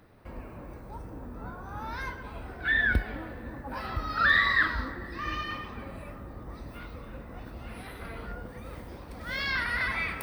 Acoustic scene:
park